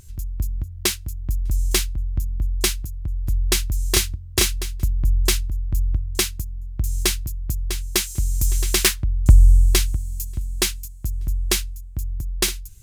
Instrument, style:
drum kit, rock